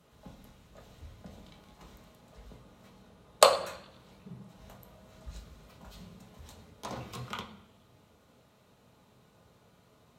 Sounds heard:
footsteps, light switch